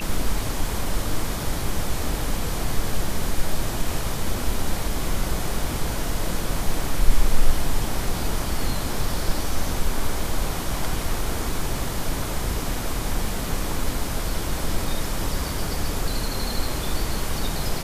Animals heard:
Black-throated Blue Warbler, Winter Wren